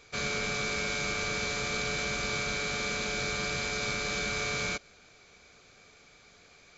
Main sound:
pump